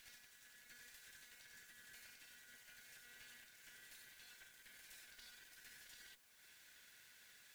Lunar Lounge v1
sci-fi, sequence